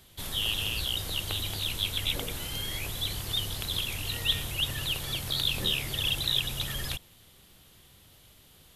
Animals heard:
Erckel's Francolin, Eurasian Skylark